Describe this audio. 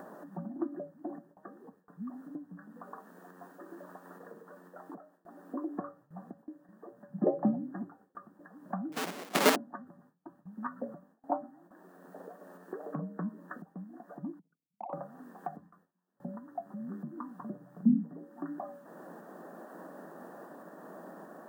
Sinking Submarine
Sounds of deep water bubbling. I imagined it as the noise of inside a sinking ship or submarine.
Sound created by slowing down a recording of pouring water.
boat, bubbles, deep, ocean, or, sea, ship, sinking, Sounds, submarine, under-water